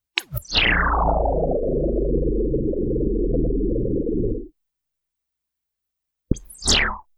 decelerate discharge
sound created for science fiction film. created with a minimoog.
blaster, fiction, gun, ray, sci-fi, science, technology